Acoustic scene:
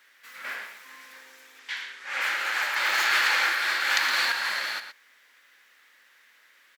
cafe